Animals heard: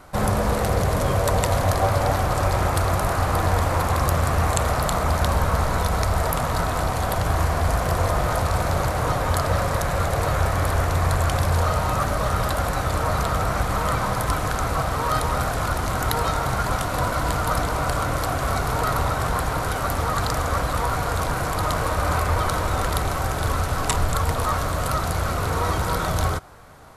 Canada Goose, Red-winged Blackbird